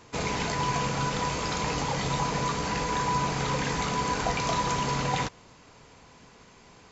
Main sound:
pump